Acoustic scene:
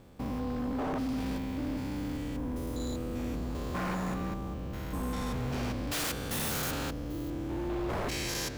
restaurant